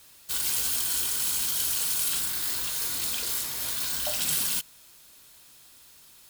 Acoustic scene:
restroom